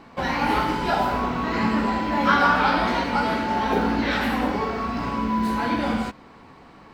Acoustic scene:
crowded indoor